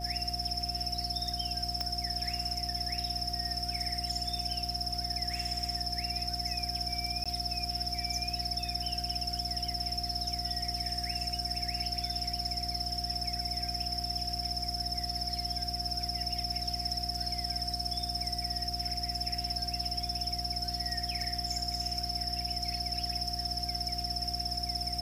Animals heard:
Klaas's Cuckoo